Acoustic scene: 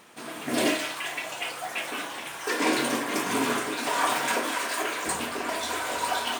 restroom